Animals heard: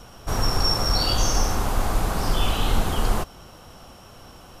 Black-throated Green Warbler, Red-eyed Vireo